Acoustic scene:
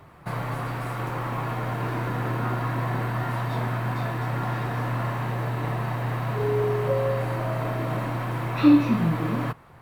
elevator